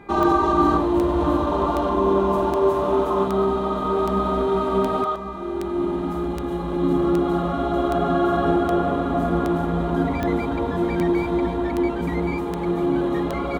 Action4ME mixdown
Many thanks to the creators of
atmospheric, calm, chillwave, distance, euphoric, loop, melodic, pad, polyphonic, soft, technology, warm